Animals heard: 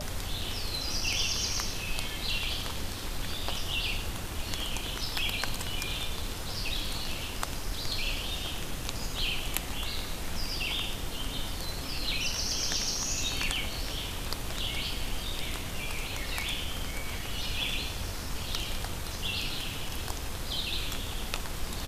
Black-throated Blue Warbler, Red-eyed Vireo, Wood Thrush